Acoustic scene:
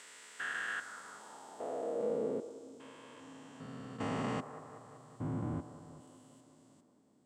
kitchen